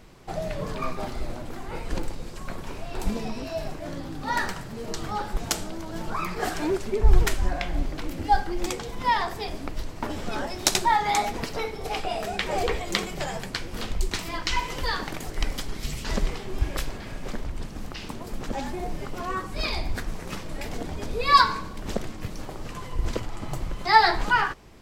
Marrakech Walking Souks
Walking through Marrakech souks early evening.
Africa, ambience, noise